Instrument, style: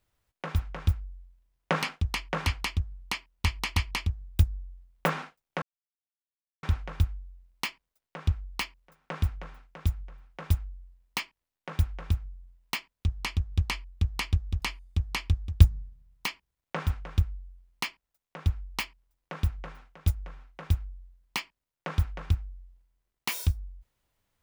drum kit, hiphop